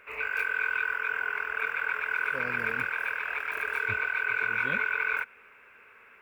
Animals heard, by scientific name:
Gryllotalpa gryllotalpa